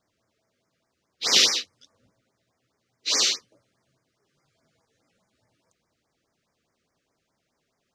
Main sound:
sniff